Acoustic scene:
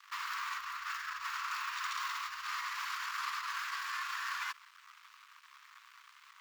street